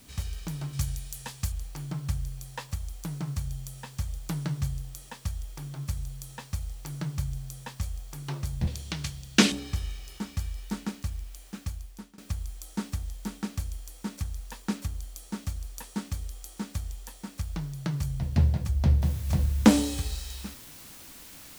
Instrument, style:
drum kit, afrobeat